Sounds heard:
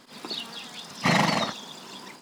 livestock and farm animals and working animals, animal